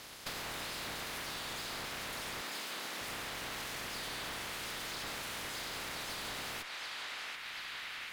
The Salvation army playing at kvilletorget, Gothenburg 14 / 05 - 15
Urban, City, Field-Recording, Park